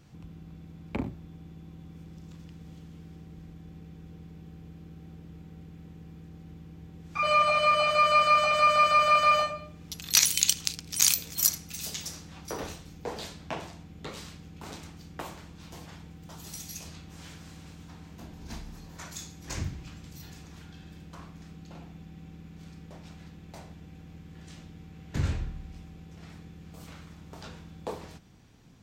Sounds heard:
bell ringing, door open close, footsteps, keychain